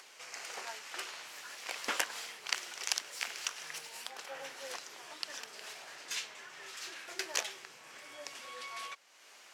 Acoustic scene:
subway station